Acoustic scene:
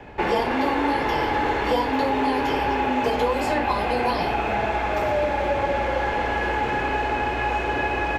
subway